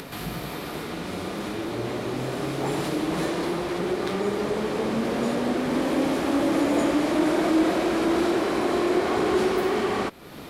Used H2N to record Tbilisi metro from Didube station to Nadzaladebi station.